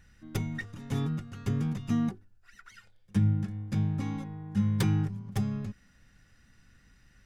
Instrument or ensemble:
acoustic guitar